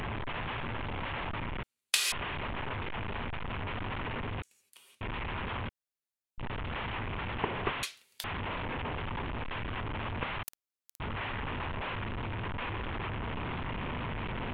Crackeling Fireplace
This is a recording of my stone fireplace burning with a Zoom H4N Pro. I was burning wet, North Carolina Lob-lolly Pine so that I would end up with a nice, consistent popping sound. Great for any fireplace scene when used at various volume levels.
fireplace, fire-place, flames, woodstove, ambience, wood-stove, fire, wood-fire, atmo, soundscape, field-recording, wood, background-sound, sparks, pine, burning, roaring, atmosphere, background, ambient, atmos, crackling, ambiance, crackle, general-noise, flame